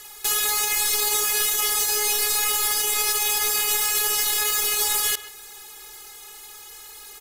ind white noise robotic echo
Independent channel stereo white noise created with Cool Edit 96. Echo effect applied to simulate a vocoder-like sound.
noise, stereo